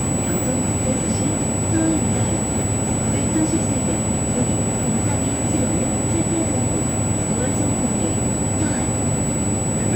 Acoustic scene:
bus